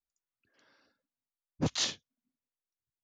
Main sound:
sneeze